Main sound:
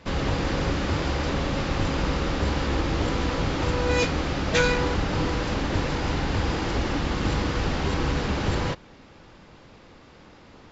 slide rail